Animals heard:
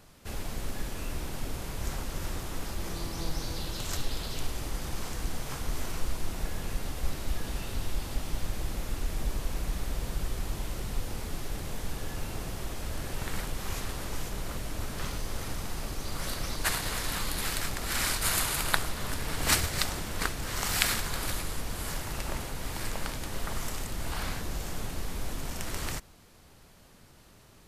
Northern Waterthrush